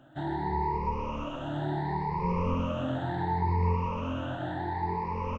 Enas (An aural character sketch)
This is a sound design and ambient piece that makes me think of an auditory sketch of a person realizing that they are insane.
ambient, distant, dreamlike, eerie, Halloween, haunted, horror, spooky, strange, uneasy